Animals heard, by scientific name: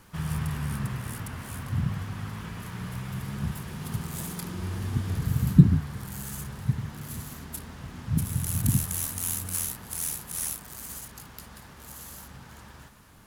Chorthippus mollis